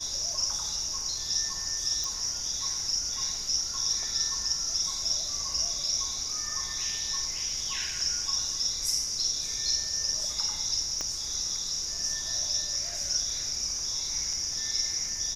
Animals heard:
Collared Trogon, Gray Antbird, Hauxwell's Thrush, Plumbeous Pigeon, Purple-throated Fruitcrow, Russet-backed Oropendola, Screaming Piha